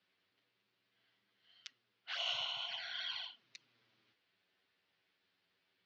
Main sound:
sigh